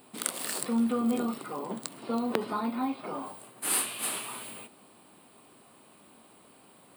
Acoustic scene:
bus